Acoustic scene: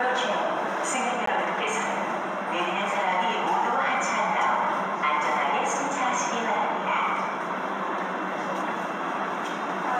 subway station